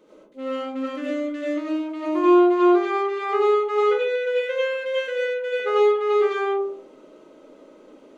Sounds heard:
wind instrument and woodwind instrument, musical instrument, music